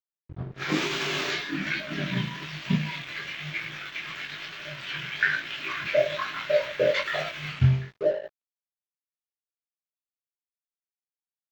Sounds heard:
running water